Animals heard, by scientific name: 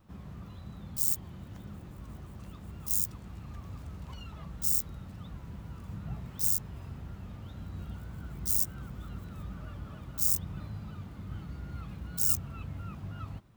Chorthippus brunneus